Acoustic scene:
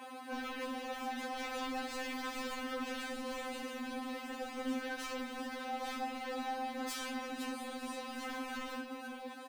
crowded indoor